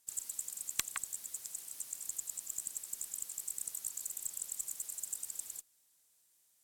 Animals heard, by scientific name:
Decticus albifrons